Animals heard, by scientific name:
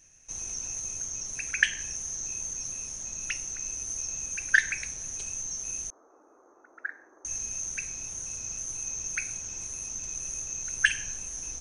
Leptodactylus podicipinus